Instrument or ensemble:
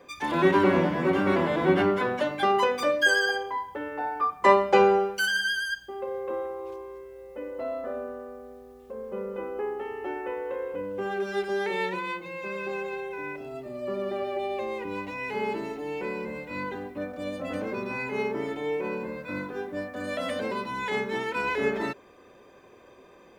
accompanied violin